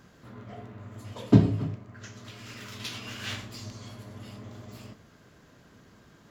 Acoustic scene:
restroom